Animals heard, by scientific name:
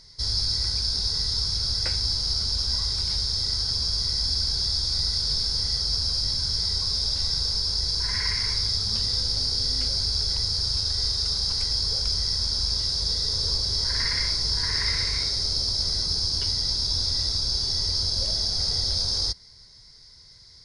Boana albopunctata